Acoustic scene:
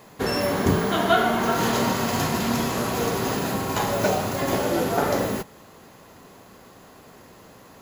cafe